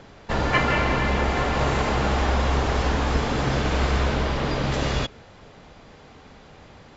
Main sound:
fan